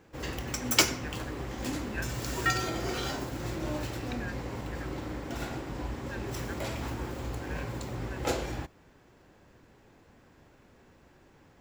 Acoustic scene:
restaurant